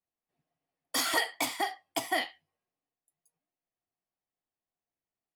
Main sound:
cough